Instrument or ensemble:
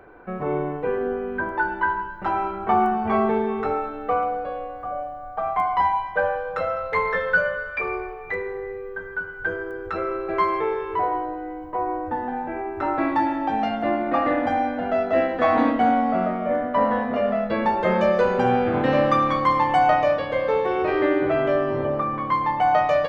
solo piano